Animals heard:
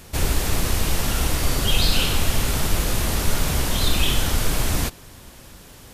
Red-eyed Vireo